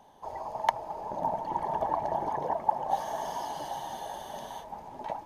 Recorded with gopro Hero 3+ black inside 3D housing. Scuba diving audio with an inexpensive regulator (that's the wheeze), occasional clicks are the selfie stick rotating. Diving at about 20 meters deep, off Florida coast in the Atlantic.